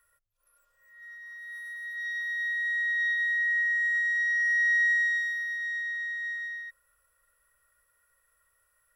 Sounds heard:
wind instrument and woodwind instrument, musical instrument, music